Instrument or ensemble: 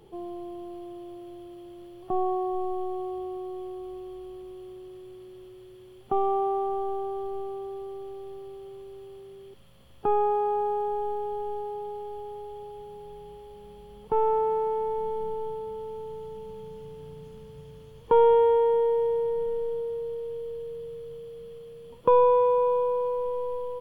electric guitar